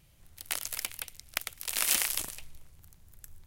Ice Crack 6
break, crack, foley, ice, ice-crack, melt